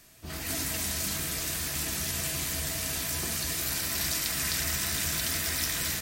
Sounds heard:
running water, toilet flushing